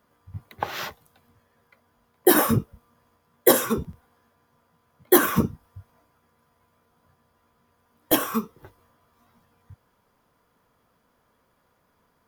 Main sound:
cough